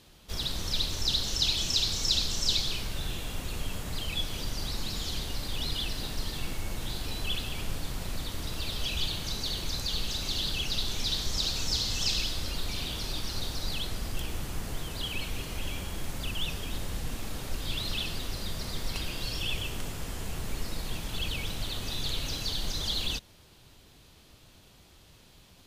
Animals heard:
Chestnut-sided Warbler, Hermit Thrush, Ovenbird, Red-eyed Vireo